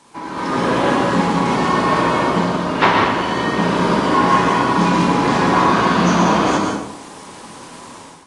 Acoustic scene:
cafe